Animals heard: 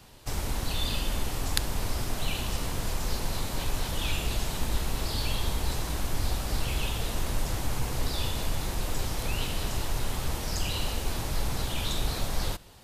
Red-eyed Vireo, Unknown Mammal